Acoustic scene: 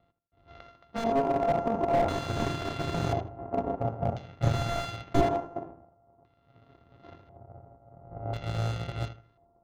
elevator